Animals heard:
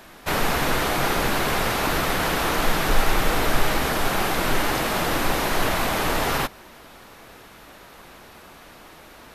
White-crowned Sparrow